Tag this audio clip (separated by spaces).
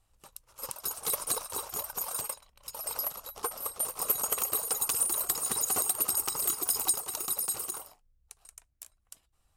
box Caixa-ferramenta Machine Tool